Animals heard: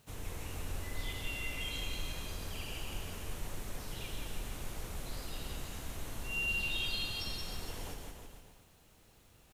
Black-throated Green Warbler, Hermit Thrush, Red-eyed Vireo